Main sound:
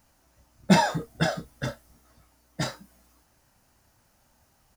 cough